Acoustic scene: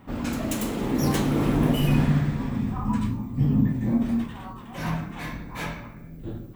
elevator